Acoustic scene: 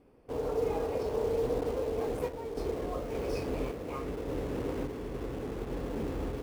subway